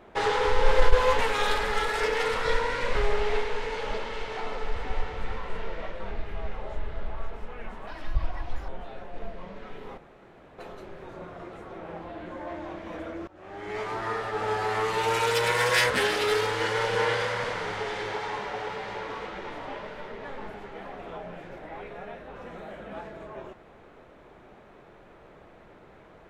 Moto2 pass recorded at TT Assen June 27, 2015
TT Assen Moto2 pass recorded with a Zoom H1 audiorecorder. Place of recording; Geert Timmer bocht.
audiorecorder, fieldrecording, h1, moto2, motogp, race, racing, zoom